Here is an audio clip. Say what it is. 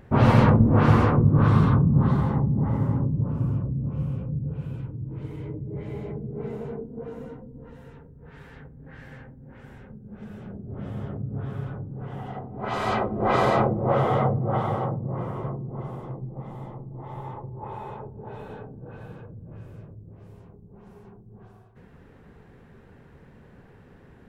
sci-fi 01
Original track has been recorded by Sony IRC Recorder and it has been edited in Audacity by this effects: Flanger.